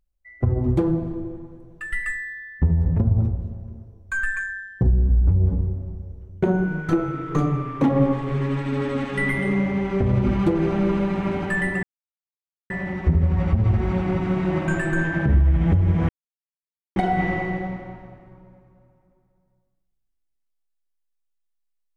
Suspense music
Here a little suspence music with one theme in three different form. The rythme of the last part is a little off, but you can use the other loops.
Btw, there was no mix or EQ in these loops
Hope you will enjoy
VST uses on FL sutdio 20:
LABS
mystery, SUSPENSEFUL, Suspence